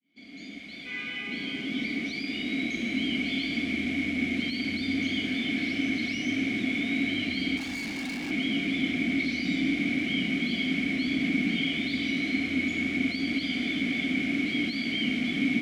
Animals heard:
American Goldfinch, Eastern Wood-Pewee